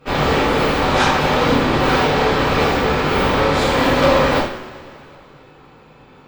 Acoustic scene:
restaurant